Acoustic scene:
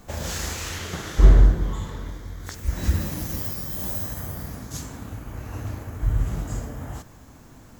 elevator